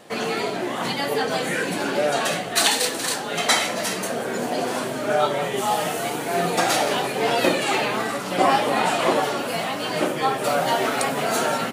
crowd restaurant ambience